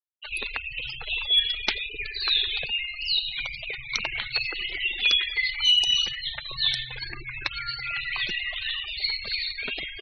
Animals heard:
Apapane, Iiwi, Red-billed Leiothrix